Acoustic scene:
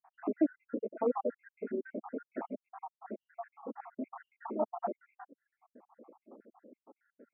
crowded indoor